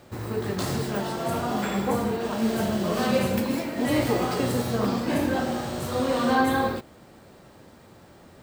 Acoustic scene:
cafe